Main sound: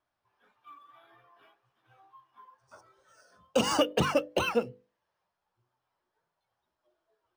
cough